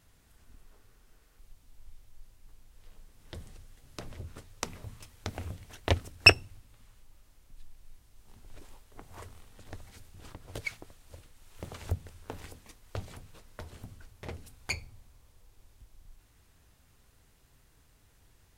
Squeaky trainers on a wooden floor
SofT Hear the Quality